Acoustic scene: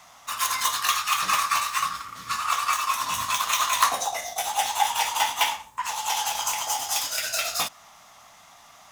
restroom